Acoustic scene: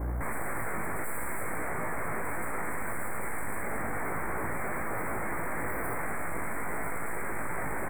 subway station